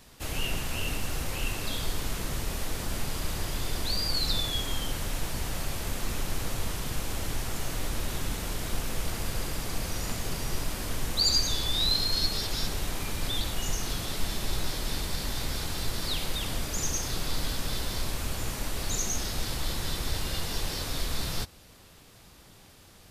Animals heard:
Black-capped Chickadee, Blue-headed Vireo, Brown Creeper, Dark-eyed Junco, Eastern Wood pewee, Great Crested Flycatcher, Hermit Thrush